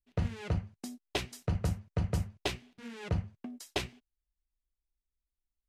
Hip Hop Drum Loop01
Great for Hip Hop music producers.
beat, drum, hip, hop, loop, sample